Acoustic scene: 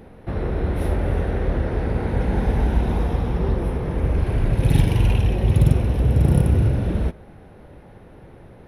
street